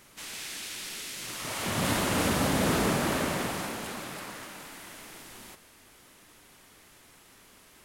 Sea Waves 04
sea, field-recording, waves, beach